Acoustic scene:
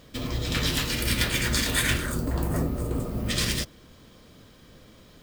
restroom